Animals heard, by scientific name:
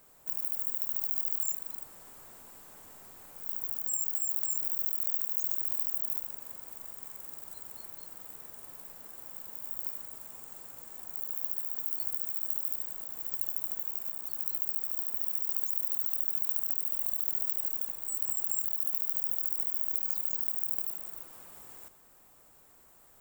Conocephalus fuscus